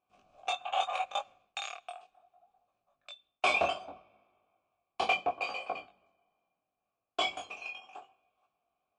Throwing away glass jars into a container for glass trash.
Recorded with Zoom H2. Edited with Audacity.
trash, junk, throwing-away, glass, recycling